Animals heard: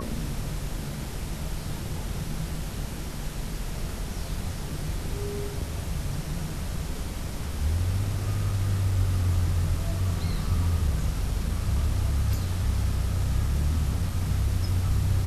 White-tipped Dove